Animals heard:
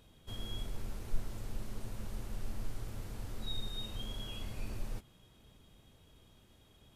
American Robin, Black-capped Chickadee, Black-throated Green Warbler